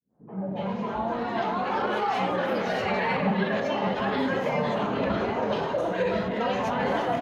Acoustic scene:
crowded indoor